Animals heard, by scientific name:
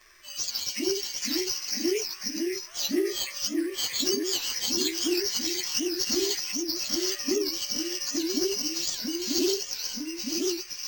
Dendropsophus minutus, Dendropsophus nanus, Leptodactylus labyrinthicus, Leptodactylus podicipinus, Physalaemus albonotatus, Pithecopus azureus, Scinax fuscovarius